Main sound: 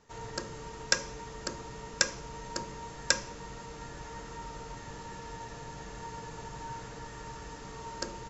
valve